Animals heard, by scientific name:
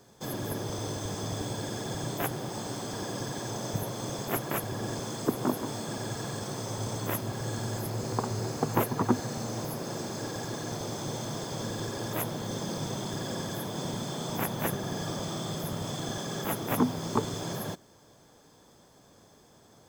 Phyllomimus inversus